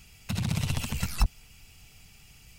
Transformer Slowdown 01
Transformer-inspired sound effect created with a contact microphone and a guitar pickup on various materials and machines.
mechanic, robot, sci-fi, movement, electric, tech, sounddesign, effect, future, technology, sound-design, sfx, digital, transformer